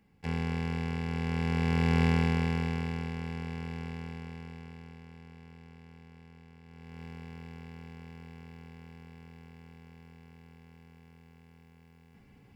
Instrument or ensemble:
clavisynth